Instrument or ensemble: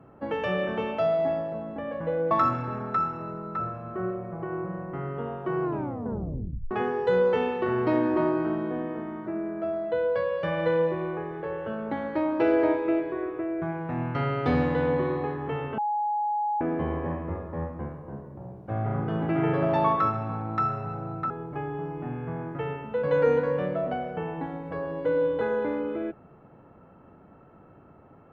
solo piano